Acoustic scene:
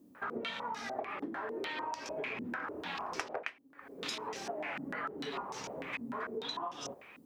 crowded indoor